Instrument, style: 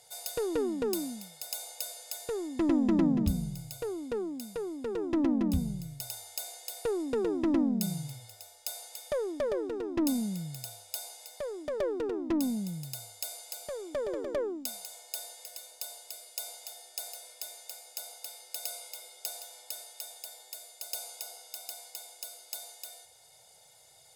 drum kit, jazz